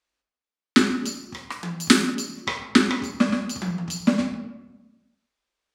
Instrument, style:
drum kit, soul